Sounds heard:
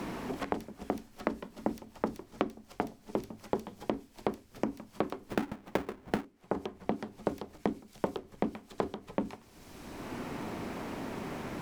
run